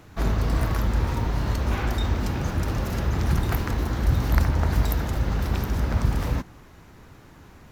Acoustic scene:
residential area